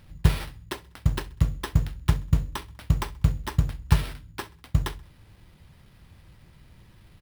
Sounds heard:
drum, drum kit, percussion, musical instrument, music